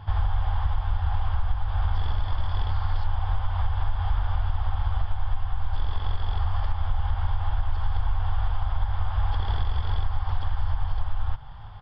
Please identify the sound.
HDD Random RW 3
HDD Random read and write